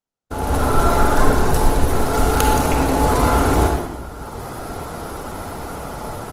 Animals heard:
Canada Goose